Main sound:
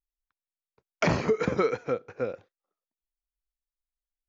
cough